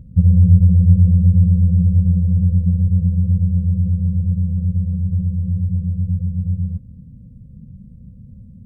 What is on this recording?
Improvment. I added a horn and and used doppler to get an image of a train that nears, passes and fades out. What do you think. I am not satisfied yet, far from. I'll go on with improvments.
diesel, locomotive, railway